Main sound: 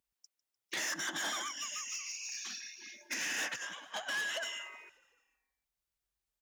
laughter